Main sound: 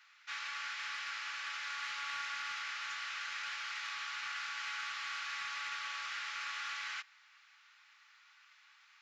fan